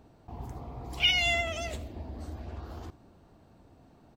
Content warning
meow cat kitty purring animal feline meowing purr kitten